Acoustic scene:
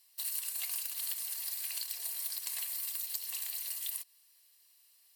kitchen